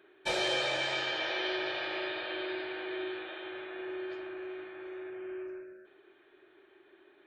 This Hit was recorded by myself with my mobilephone in New York.
Sample, LiveDrums, MobileRecord, Hit, Pre-Mastered